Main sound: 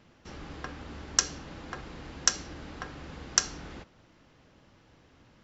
valve